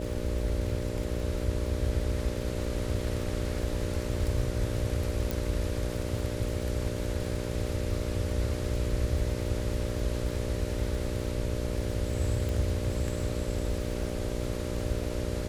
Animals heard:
Cedar Waxwing